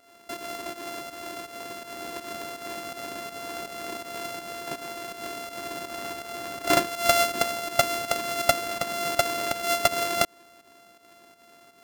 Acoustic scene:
car